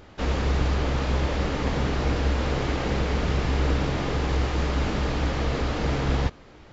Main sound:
fan